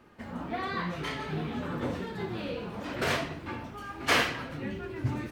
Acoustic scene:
restaurant